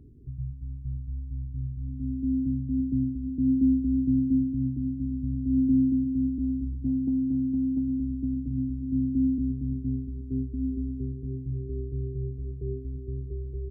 Pulsing Drone Ambience
thrill, suspense, terror, ambient, spooky, pulsing, haunted, drone, scary, horror, ambience, creepy, terrifying, sinister, pulse, atmosphere